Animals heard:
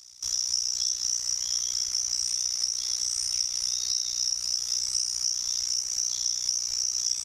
Gray Antwren, Piratic Flycatcher, Pygmy Antwren, unidentified bird